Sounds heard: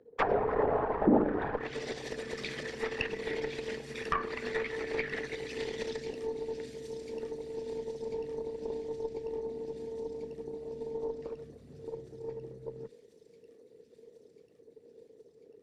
running water, toilet flushing